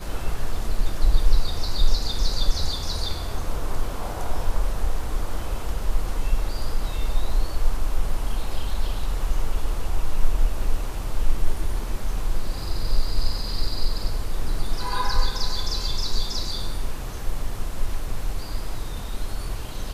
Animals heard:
American Robin, Eastern Wood pewee, Golden-crowned Kinglet, Mourning Warbler, Ovenbird, Pine Warbler, Red-breasted Nuthatch